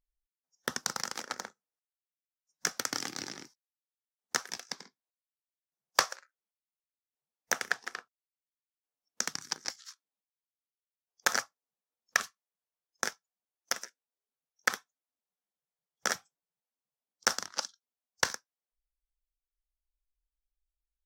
Item Drop Plastic 004
An earbud canister drop on a cardboard laid on the floor.
item, floor, impact, drop, fall